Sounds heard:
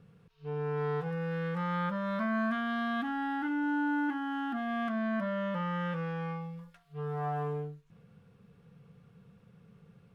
wind instrument and woodwind instrument, musical instrument, music